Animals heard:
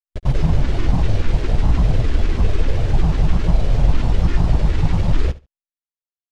Black-and-white Warbler, Red-eyed Vireo